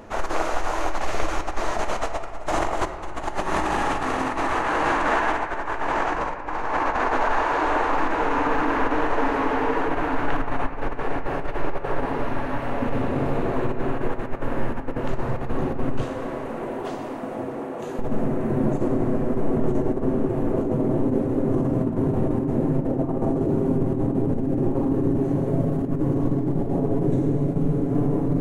Stadt Bus Flugzeug German City
City Bus Airplane
Airplane, Bus, City, Flugzeug, German, Stadt